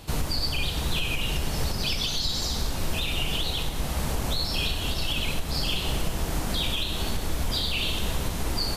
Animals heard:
Chimney Swift, Red-eyed Vireo